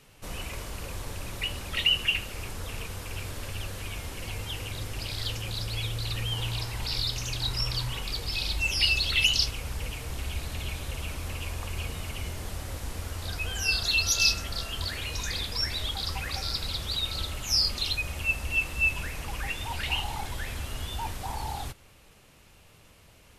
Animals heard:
Brimstone Canary, Common Bulbul, Slate-colored Boubou, Sulphur-breasted Bushshrike, Yellow-breasted Apalis